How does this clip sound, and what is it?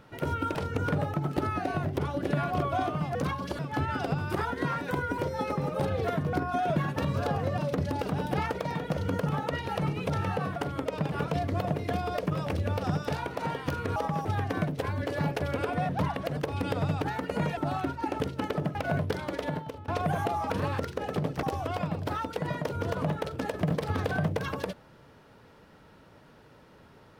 Traditional music from Uganda, Buganda kingdom
Here is a song I recorded while staying at the Dewe Project in Uganda. It was performed as a song and dance in traditional dress with a group from the village.
buganda, buganda-kingdom, vocal